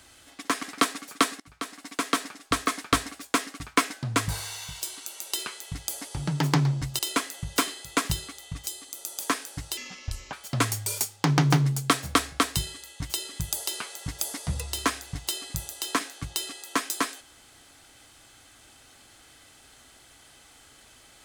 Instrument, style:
drum kit, latin